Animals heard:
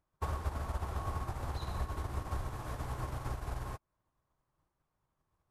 American Robin